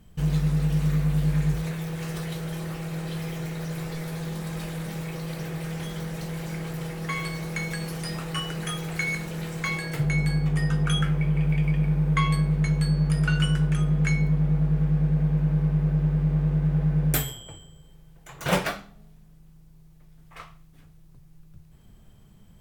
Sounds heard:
door open close, microwave, phone ringing, running water